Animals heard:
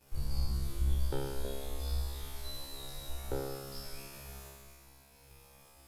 Eurasian Skylark